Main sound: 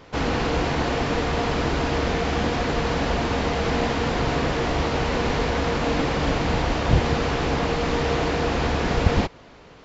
fan